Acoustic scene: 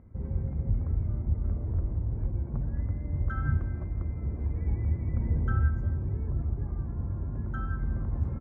car